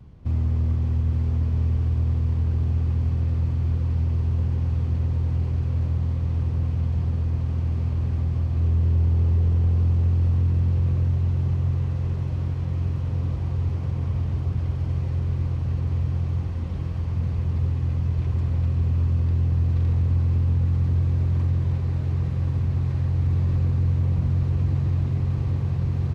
Car start and drive interior vintage MG convertable
Vintage 1970's MG convertible